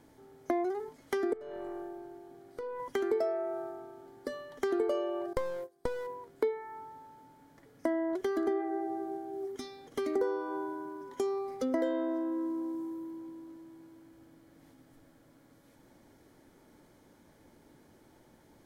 A light ukulele piece. Composed and played by myself. Recorded in Audacity with a Samson C03U Condensor mic.